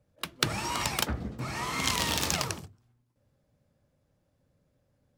paper shredder false start bin full mechanical malfunction servo
servo, shredder, paper, malfunction